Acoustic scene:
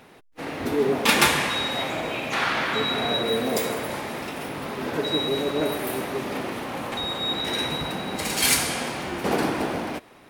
subway station